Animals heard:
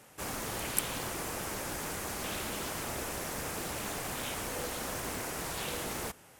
Red-eyed Vireo